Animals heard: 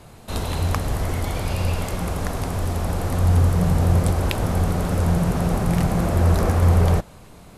American Robin